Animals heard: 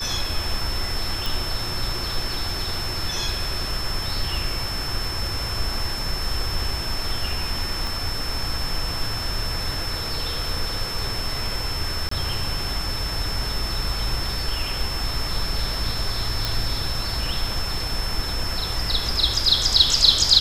Blue Jay, Ovenbird, Red-eyed Vireo